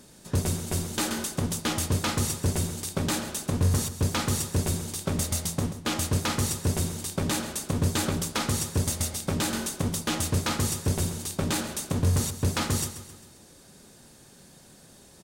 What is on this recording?
VST slicex : cut sample and reconstruct groove + vst db glitch
no effect.
drum, breakbeat, drums, groovy, loop, beat, beats, drumloop, old, break, drumloops, loops, school, breaks